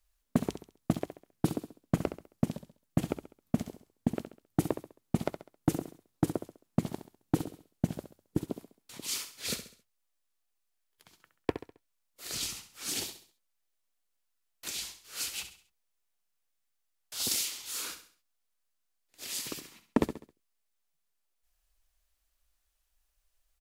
footsteps low shoes
walking on a wooden floor wearing low-shoes (female).
Recording Tools MC-900-> ULN-2-> TC SK48.
feet, floor, Foley, footsteps, hardwood, low-shoe, parquet, shoes, step, steps, surface, walk, walking, wood